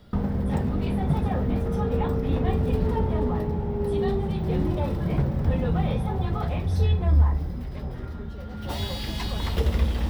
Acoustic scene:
bus